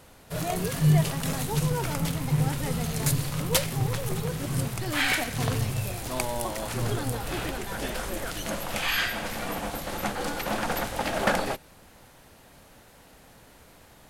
Kyoto-Zoo
Fragments of a day in Kyoto Zoo, caged animals, free-running children.
kids, japan, people, kyoto, zoo, trolley, animals